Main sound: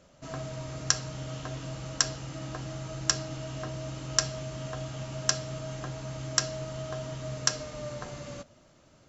valve